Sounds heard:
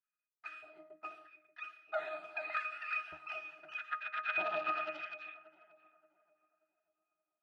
giggle, laughter, human voice